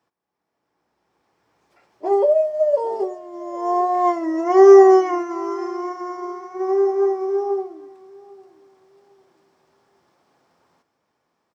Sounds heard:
dog, domestic animals and pets, animal